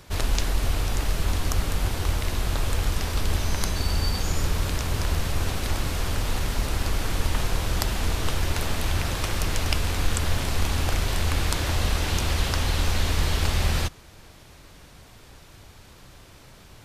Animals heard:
Black-throated Green Warbler, Ovenbird